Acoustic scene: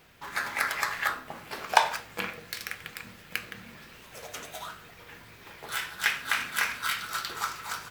restroom